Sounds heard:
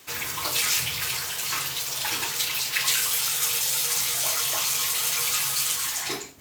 running water